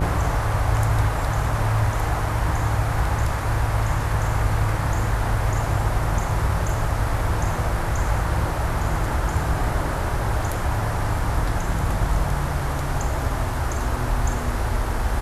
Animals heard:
Northern Cardinal